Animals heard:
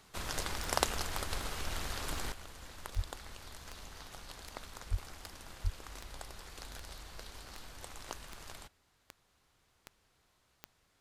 Ovenbird